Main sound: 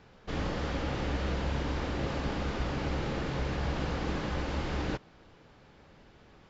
fan